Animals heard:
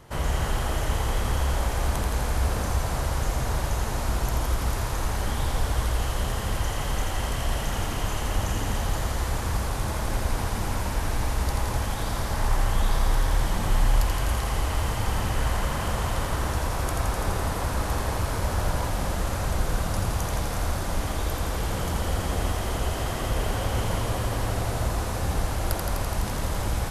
Northern Cardinal